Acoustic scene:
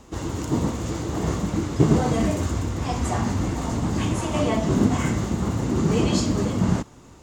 subway